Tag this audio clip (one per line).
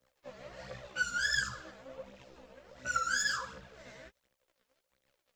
Bird
chirp
chirppin